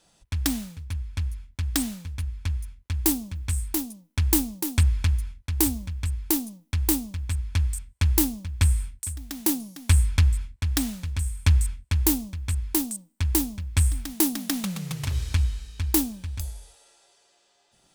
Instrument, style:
drum kit, rock